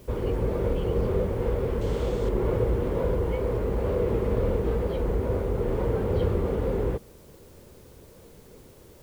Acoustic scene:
subway